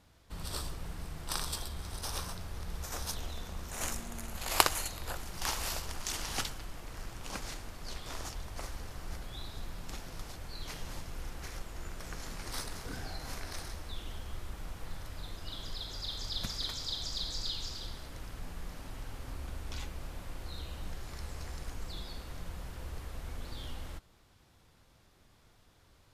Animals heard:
Blackburnian Warbler, Blue-headed Vireo, Ovenbird